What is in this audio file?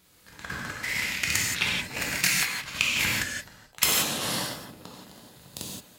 match light 1
a match liting sound
birn, flame, match